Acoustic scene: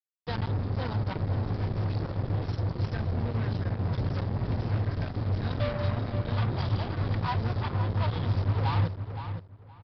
car